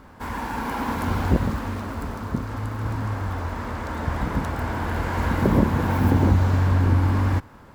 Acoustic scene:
street